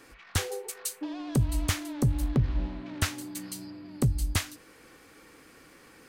A drum loop with a ambiet atmos layer good fo a chilled vibe